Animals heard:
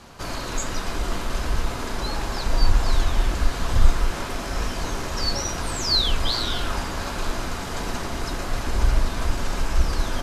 Rufous-collared Sparrow